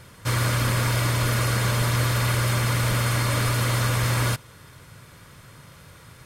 Hitachi DS T7K500 - 7200rpm - FDB
A Hitachi hard drive manufactured in 2006 close up; spin up, and spin down.
This drive has 3 platters.
(HDT725050VLAT80)
hard, rattle, machine, drive, disk, motor, hdd